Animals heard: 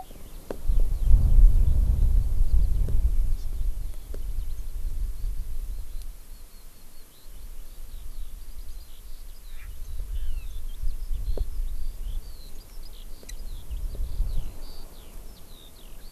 Eurasian Skylark, Hawaii Amakihi